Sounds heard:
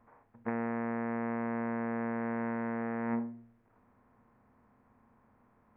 wind instrument and woodwind instrument, musical instrument, music